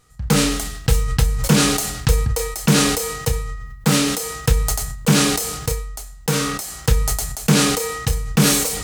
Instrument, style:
drum kit, rock